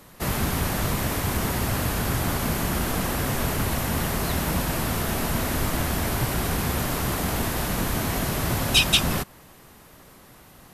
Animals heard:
Gray-crowned Rosy-Finch